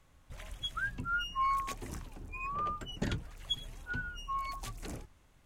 Recording made while rowing in a Little boat with family and friends. M-Audio Microtrack with it's own mic.